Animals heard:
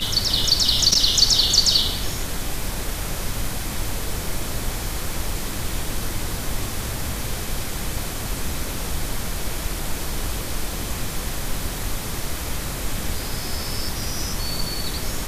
Black-throated Green Warbler, Ovenbird